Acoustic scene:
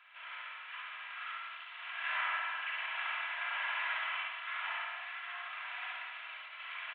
elevator